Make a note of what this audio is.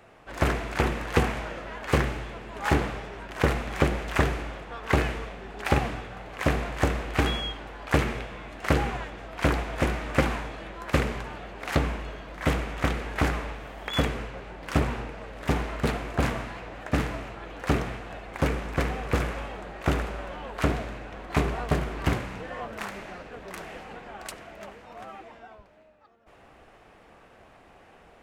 11 setembre 2021 in inde independencia amb bombo de fons
independencia, setembre, de, inde, 11, fons, street, barcelona, bombo, 2021, amb